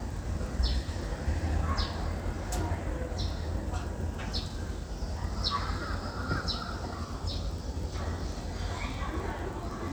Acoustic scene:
residential area